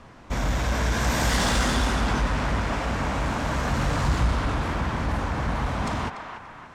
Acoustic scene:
street